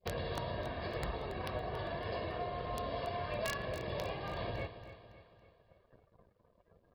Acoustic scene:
restaurant